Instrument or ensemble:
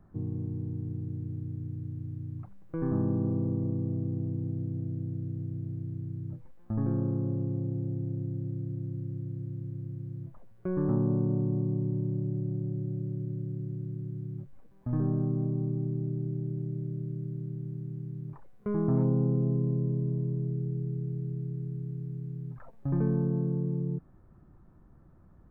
electric guitar